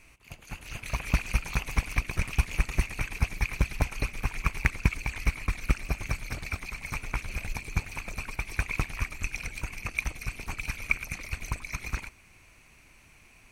Shaking of glass water bottle. Recorded using mono microphone and ensemble. No post processing
00-M002-s14, glass